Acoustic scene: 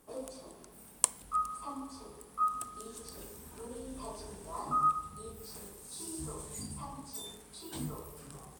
elevator